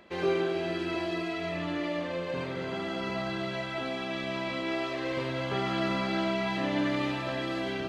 Emotional Orchestra (Korean Drama)
Genre: Drama, Emotional, Romance.
Track: 72/100
Orchestra Based Music
Romance, Film, Drama, Orchestra, Background, Music, Emotional